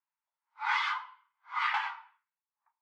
Metal Slide 8
Metal on Metal sliding movement
Metal, Metallic, Movement, Scrape, Scratch, Slide